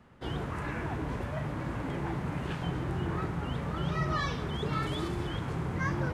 Ambience recording in the Stadtpark in Vienna, Austria. There are a lot of pigeons around, some crows and ducks. People are walking and there is traffic near the park.
Recorded with the Zoom H4n.